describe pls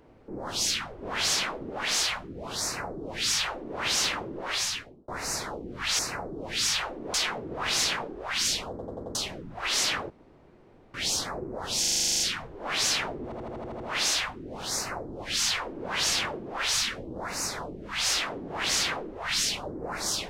Loop: Generator
An electronic sounding loop with a small variation.
electronic, game-sound, phaser, sound